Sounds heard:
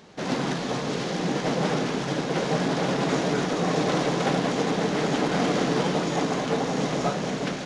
train, rail transport, vehicle